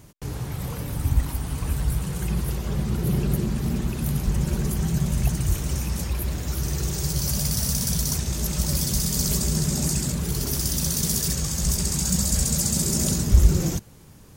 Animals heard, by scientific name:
Chorthippus biguttulus